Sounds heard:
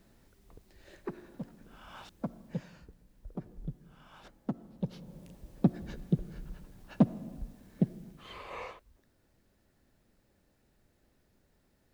breathing, respiratory sounds